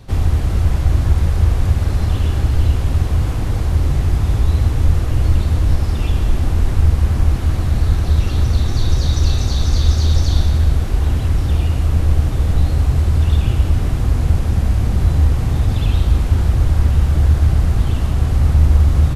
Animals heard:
Ovenbird, Red-eyed Vireo